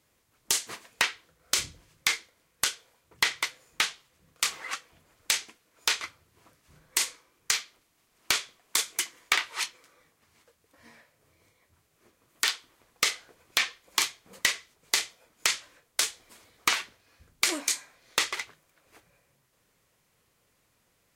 Training Swords Swordfight
Recorded with a black Sony digital IC voice recorder.